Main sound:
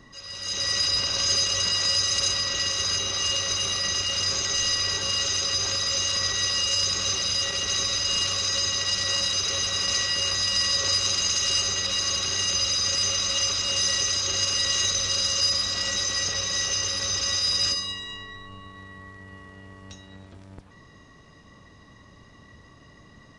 bell